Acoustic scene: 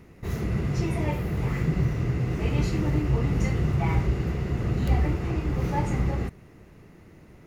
subway